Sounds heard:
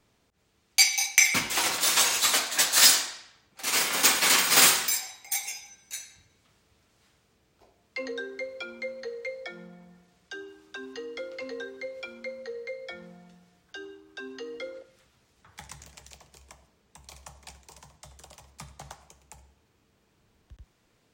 cutlery dishes, keyboard typing, phone ringing